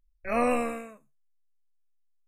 argg-pitfall
arg, death, falling, grunt, hurt, painfull, pit, pitfall, screaming, yell